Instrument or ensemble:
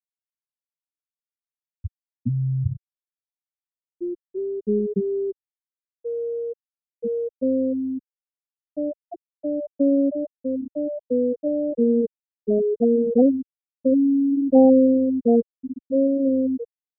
acoustic guitar